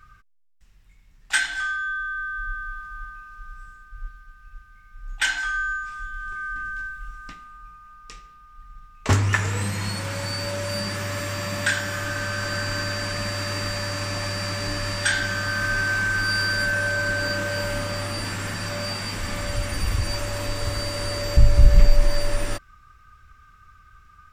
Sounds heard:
bell ringing, vacuum cleaner